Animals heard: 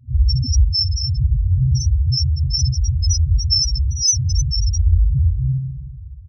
Dusky-capped Greenlet, Piratic Flycatcher